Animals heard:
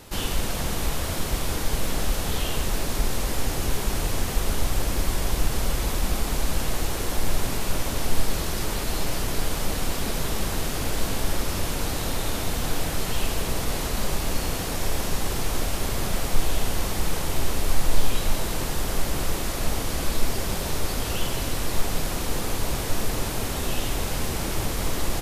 Red-eyed Vireo